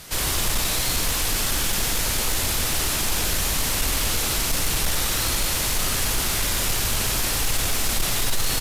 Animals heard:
Eastern Wood pewee